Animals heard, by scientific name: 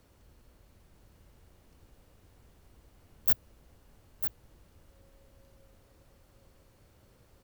Phaneroptera falcata